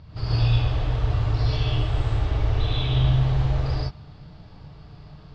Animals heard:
Red-eyed Vireo